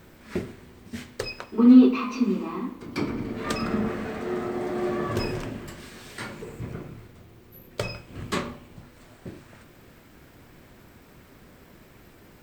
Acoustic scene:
elevator